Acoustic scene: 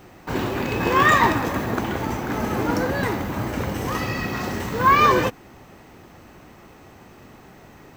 park